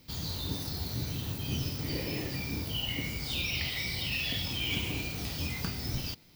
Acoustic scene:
park